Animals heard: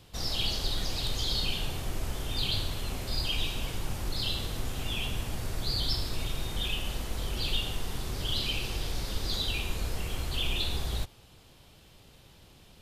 Ovenbird, Red-eyed Vireo